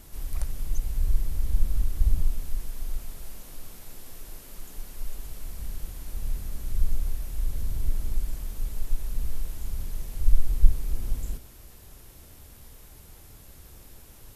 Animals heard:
White-crowned Sparrow